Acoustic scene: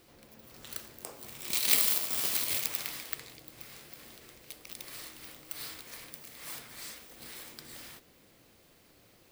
elevator